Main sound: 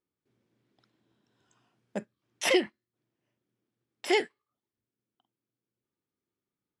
sneeze